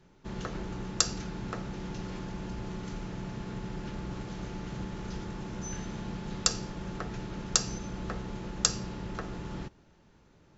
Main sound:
valve